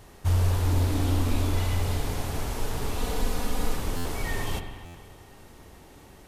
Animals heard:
Wood Thrush